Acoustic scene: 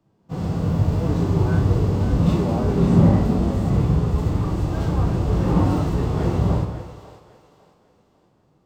subway